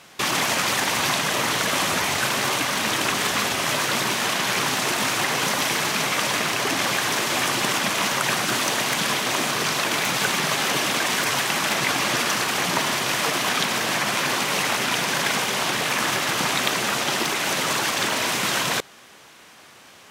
A brook near my home.
I like it’s sound but not easy to record.
But here I try again with my Zomm F4 and Sennheisser MKE 600.
I did some adjustments with an equalizer and I'm happy with resault so far. But I'm not completely convinced, maybe I'll try again sometime later :
Zomm F4 and Sennheisser MKE 600